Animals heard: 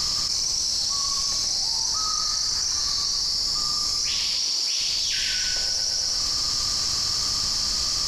Dusky-capped Greenlet, Hauxwell's Thrush, Purple-throated Fruitcrow, Red-necked Woodpecker, Screaming Piha